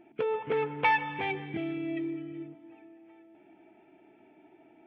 Short "octave" guitar sample made with my Epiphone Les Paul guitar through a Marshall amp and a cry baby wah pedal. Some reverb added. Part of my Solo guitar cuts pack.